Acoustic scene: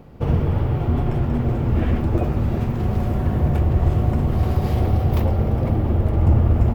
bus